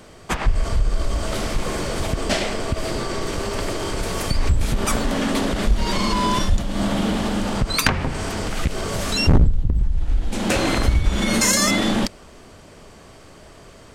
industrial sound design